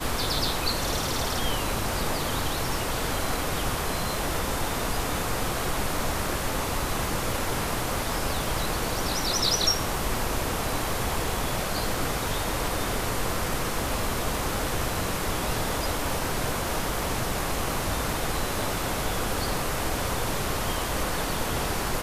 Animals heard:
Dusky Flycatcher, Fox Sparrow, MacGillivray's Warbler, Mountain Chickadee